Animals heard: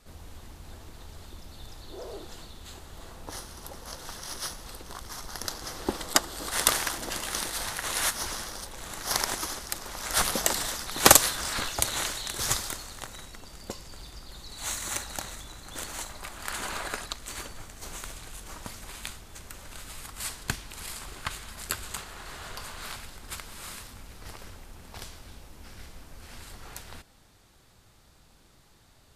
Ovenbird, Winter Wren